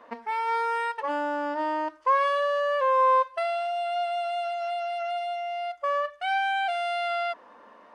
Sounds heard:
wind instrument and woodwind instrument, musical instrument, music